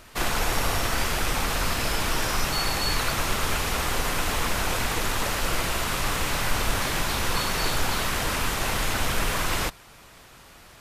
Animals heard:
Black-throated Green Warbler, Ovenbird, Red Squirrel